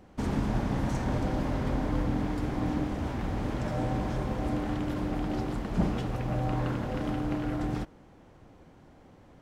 120909-0901-FG-TdS-Obermarkt
These recordings were made at the annual "Tag der Sachsen" (Saxony Fair) in Freiberg. Recordings were done on the main market square (Obermarkt), where a local radio station had set up a large stage for concerts and other events.
Recording was done with a Zoom H2, mics at 90° dispersion.
This is later in the morning after the event, at about 9.00, stage work and cleaning have been largely completed, trucks are driving around, church bells are ringing, and stage hands are busy preparing the area for a large open-air mass to conclude the festival.